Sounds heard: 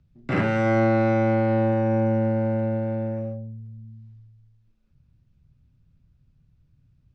bowed string instrument, musical instrument, music